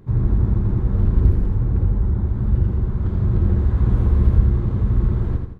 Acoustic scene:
car